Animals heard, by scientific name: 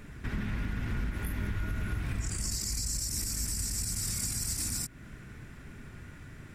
Gomphocerippus rufus